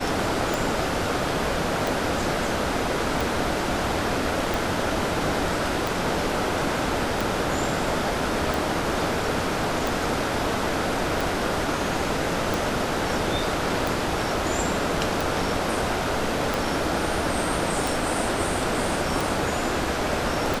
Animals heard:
White-eared Ground-Sparrow